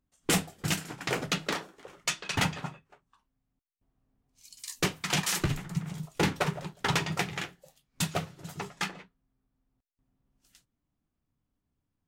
drop little wood stuff
A bunch of wooden and plastic odds-and-ends being dropped, to make a crashing sounds.
drop, spill, wood, plastic, crash